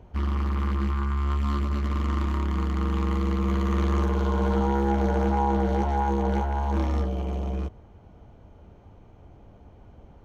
drone key-d
Slow drone played on a didgeribone, a sliding type didgeridoo.
Studio-Projects B-1 -> Sound Devices 722 -> slight processing including limiting in adobe audition.
didgeribone, didjeridu, drone, didgeridoo, d